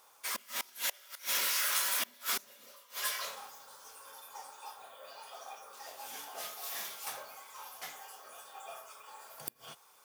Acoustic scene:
restroom